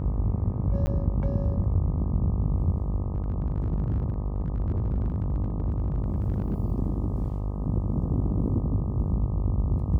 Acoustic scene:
car